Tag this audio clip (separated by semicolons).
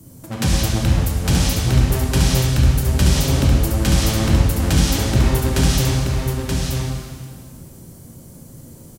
Dance; Electro; Loop; Minimal